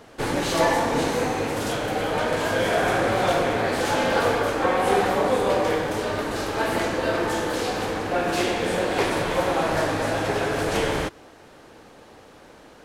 Stairs & hallway ambience - theatre "School of dramatic art", Moscow Jul 16 XY mics
Stairs & hallway ambience at the theatre "School of dramatic art", Moscow Jul 16, Roland R-26's XY mics.
People talking, walking, distant voices, reverb, ventilation buzz.
ambience, atmosphere, background, buzz, crowd, field-recording, hallway, Moscow, people, Russia, Russian, stairs, talking, theatre, ventilation, voices